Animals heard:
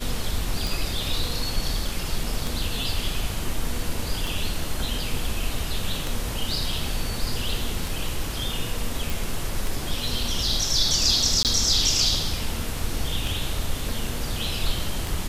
Eastern Wood pewee, Ovenbird, Red-eyed Vireo